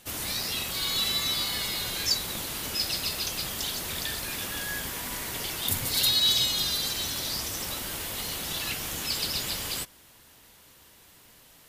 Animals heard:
Speckled Mousebird